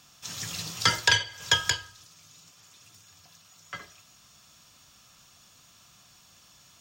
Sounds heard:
cutlery dishes, running water